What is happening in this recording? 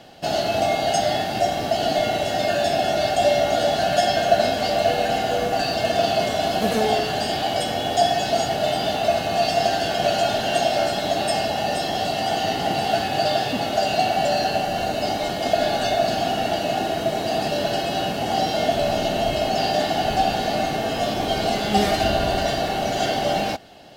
A symphony of cowbells, sounds of cattle grazing in the Carson Iceberg Wilderness, Sierra Nevada Mountains, California